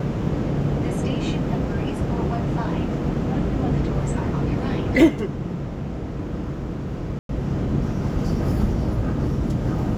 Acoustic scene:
subway